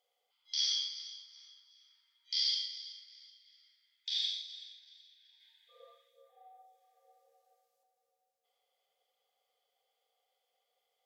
Tapping of a metal slide with effects added. Recorded using a laptop mic.